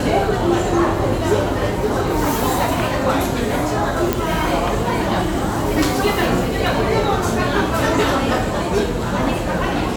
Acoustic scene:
crowded indoor